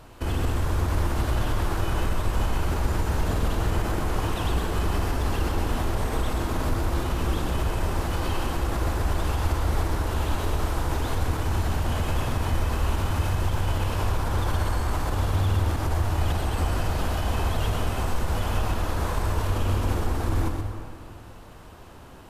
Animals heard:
Red-breasted Nuthatch, Red-eyed Vireo